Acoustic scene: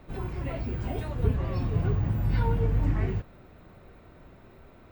bus